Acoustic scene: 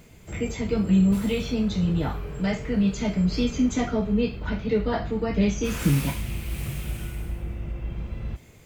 bus